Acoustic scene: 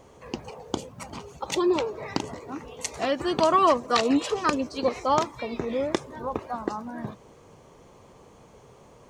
residential area